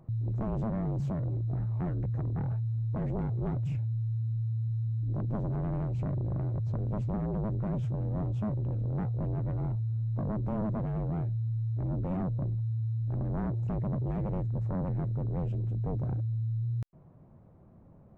unintelligible radio
unintelligible transmission / alien transmission / broken speaker / radio chatter
electronic, transmission, chatter, speech, robot, broken, noise, signals, male, radio, chat, voice, interference, alien